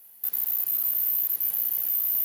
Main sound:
sigh